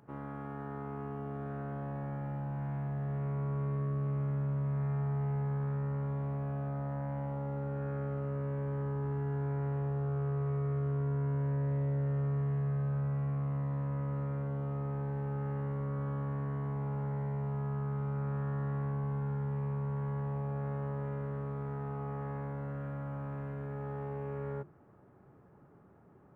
French Linear Brass Waveform Stereo C#2
Stereo brass waveform recorded with analog synthesizer. It sounds like linear synthesis in style of French pop.